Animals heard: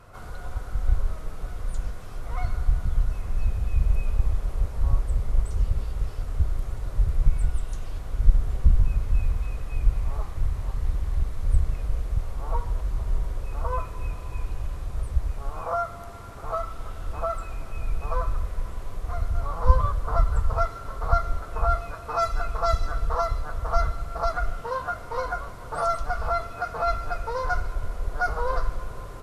Canada Goose, Tufted Titmouse